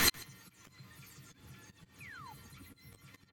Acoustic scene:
car